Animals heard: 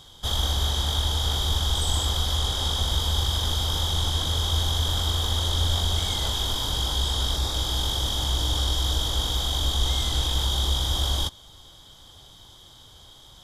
Cedar Waxwing